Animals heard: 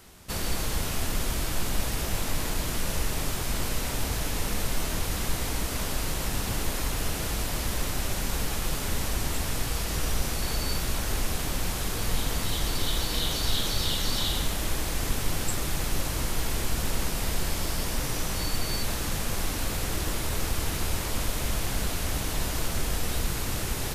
Black-throated Green Warbler, Ovenbird